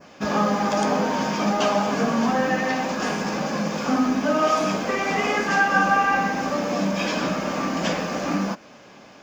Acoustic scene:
cafe